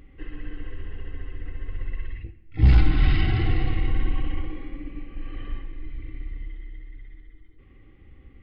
a more advanced beast roar from the first.